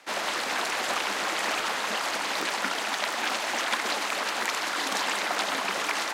Relaxing floating water stream. Dream away with the sound of this stream